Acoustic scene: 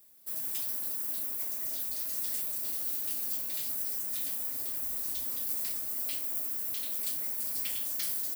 restroom